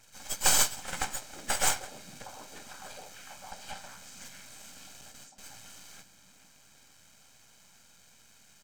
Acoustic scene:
kitchen